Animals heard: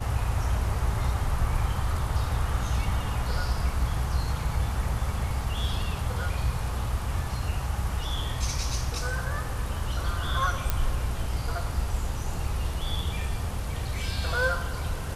Canada Goose, Gray Catbird, Veery